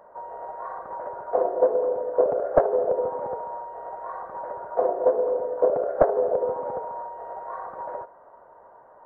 Looped Airport Noise 1
A somewhat tribal-sounding "beat" made by looping a sample from one of my recordings.